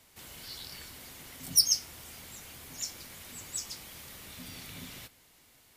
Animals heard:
Speckled Mousebird